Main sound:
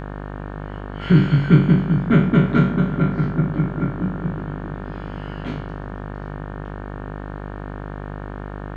laughter